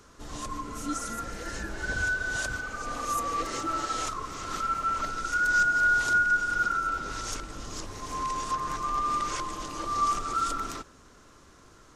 GILLES ELEONORE 2016 2017 WeirdReverse
I took voices that we had on a recording, i added a reverse effect with Audacity and then I took a whistling, i added the same reverse effect and I slowed down the tempo to make the atmosphere even more creepy and weird than it was before.
Description selon Schaeffer
Typologie: V’’
Masse: Groupe Nodal
Timbre harmonique: acéré
Grain: rugueux
Allure: non
Dynamique: abrupte et graduelle
Profil mélodique: glissante
creepy, haunted, horror, scary, sinister, spooky, strange, weird